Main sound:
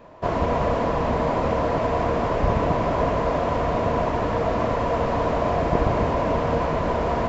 fan